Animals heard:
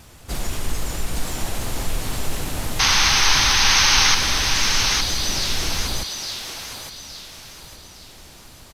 Blackburnian Warbler, Chestnut-sided Warbler, Red-eyed Vireo